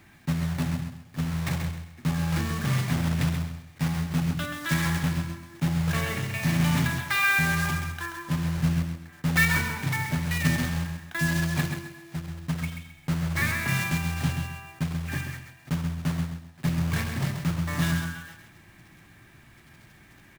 Blues Loop
A basic hard hitting loop.